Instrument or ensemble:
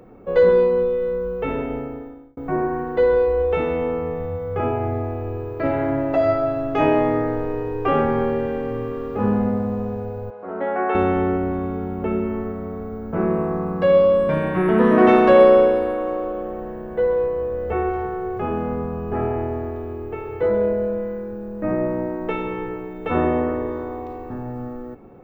solo piano